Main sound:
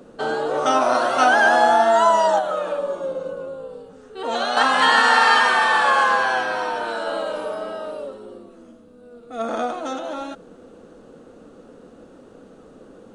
crying